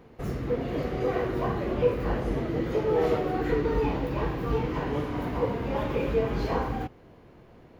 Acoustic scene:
subway station